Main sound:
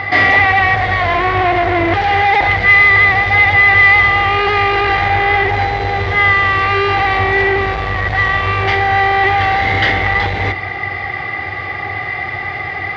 mosquito